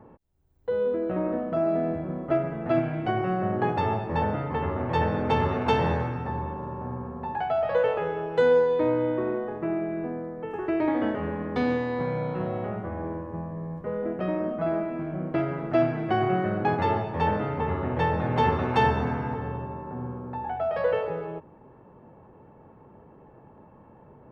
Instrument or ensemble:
solo piano